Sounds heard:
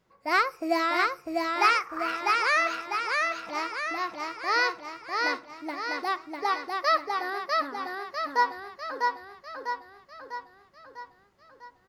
singing, human voice